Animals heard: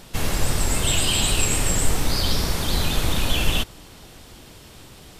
Black-and-white Warbler, Red-eyed Vireo